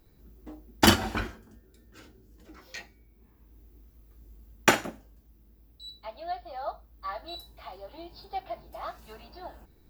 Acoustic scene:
kitchen